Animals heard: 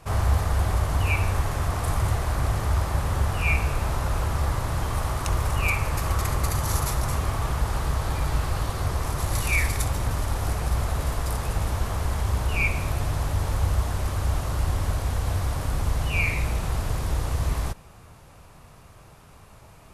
Veery